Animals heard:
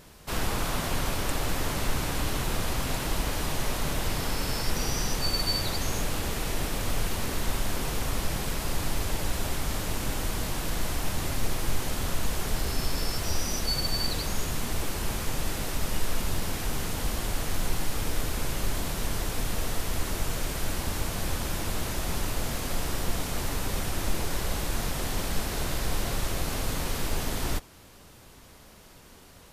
Black-throated Green Warbler